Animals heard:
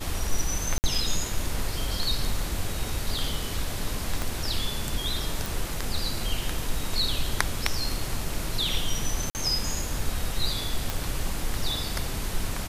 Black-capped Chickadee, Black-throated Green Warbler, Blue-headed Vireo